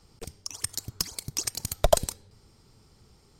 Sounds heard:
scissors, domestic sounds and home sounds